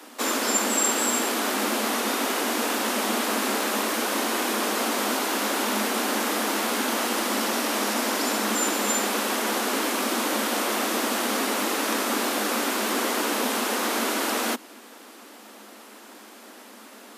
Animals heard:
Golden-crowned Kinglet, Northern Parula